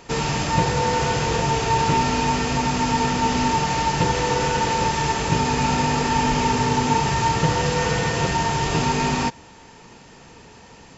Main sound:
slide rail